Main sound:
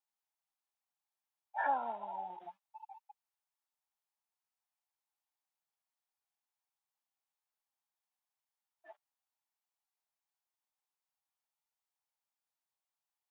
sigh